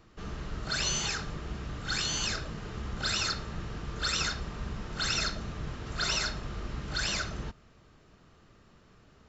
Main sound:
slide rail